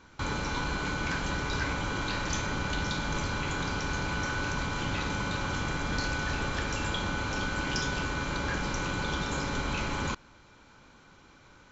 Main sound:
pump